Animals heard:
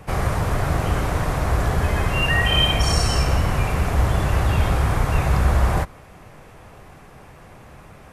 American Robin, Wood Thrush